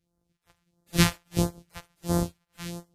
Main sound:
sniff